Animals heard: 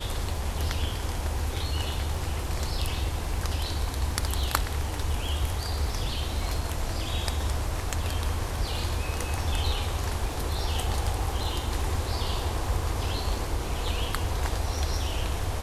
Eastern Wood-Pewee, Red-eyed Vireo, Tufted Titmouse